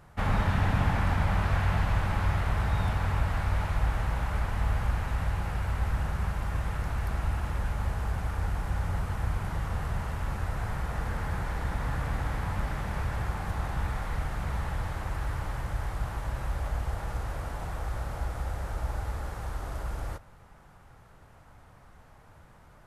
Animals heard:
unidentified bird